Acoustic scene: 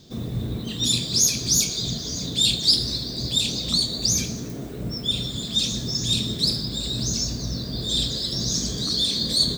park